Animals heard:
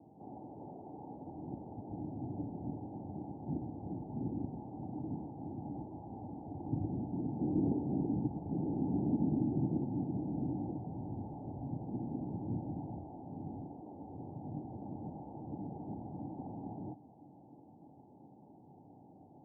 White-crowned Sparrow